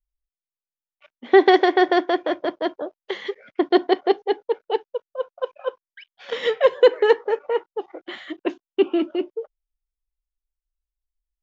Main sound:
laughter